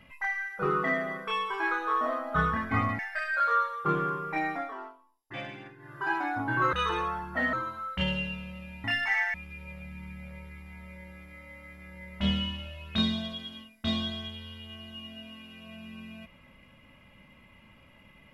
geplänkel mithauptteil1
a freehanded introplay on the yamaha an1-x. harmonies at the end.
played, freehand, syntheline, yamaha, an1-x